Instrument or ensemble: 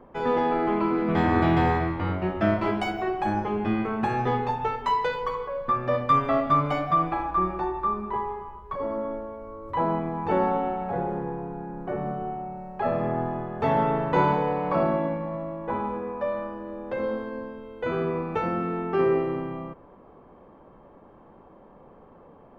solo piano